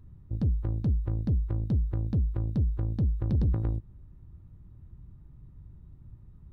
Short beat that loops nicely
Just a simple little thing i made in the free & open source DAW called LMMS.
It would be very fun if you left a comment on how you used this, I would be interested to hear.